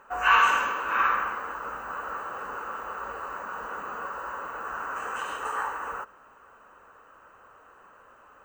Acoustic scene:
elevator